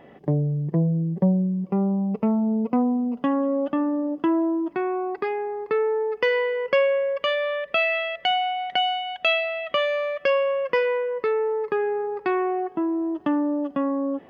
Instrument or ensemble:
electric guitar